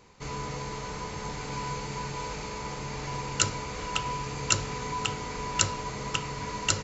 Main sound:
valve